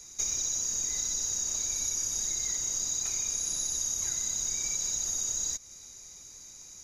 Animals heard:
Barred Forest-Falcon, Hauxwell's Thrush